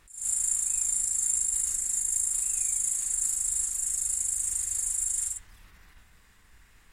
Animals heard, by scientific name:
Tettigonia cantans